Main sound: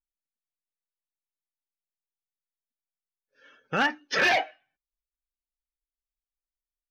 sneeze